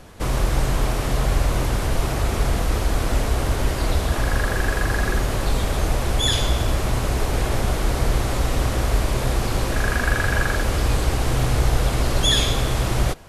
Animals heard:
Northern Flicker, unidentified bird